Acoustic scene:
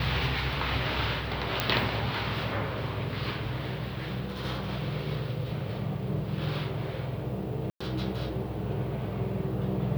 elevator